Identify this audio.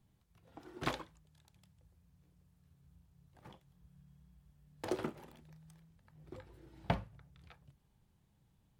Closing a drawer
A drawer being close, shooted at my room.
Drawer, Close